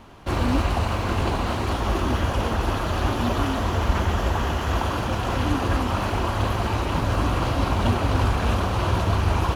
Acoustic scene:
park